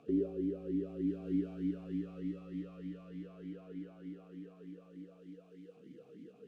G#, on a nylon strung guitar. belongs to samplepack "Notes on nylon guitar".
nylon, strings